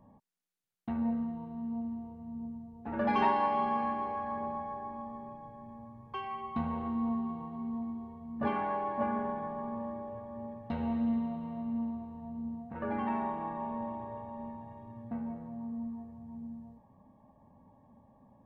A11 Tekno Taurus E+0
A sound created on a MIDI guitar synth. The sound is created on a Roland GR-33 Sound A11 techno taurus an E+9 chord.
chord, roland, synth, 9, techno, taurus, guitar, e, gr-33